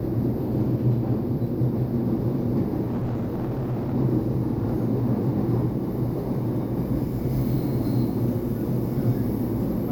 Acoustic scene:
subway